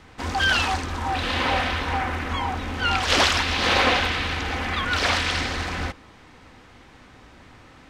waves splashing on the beach at St Anne des Monts, Quebec, with seagull screechings in background. Shure WL1823 into Fel preamp and Edirol R09 recorder